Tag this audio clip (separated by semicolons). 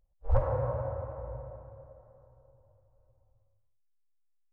atmosphere; effect; reverb